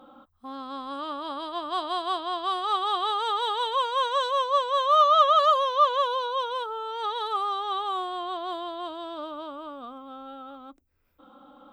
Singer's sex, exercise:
female, scales